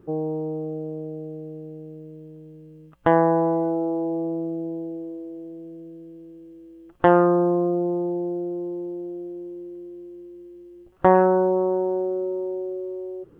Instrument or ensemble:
electric guitar